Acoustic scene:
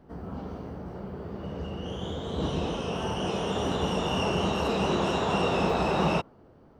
subway station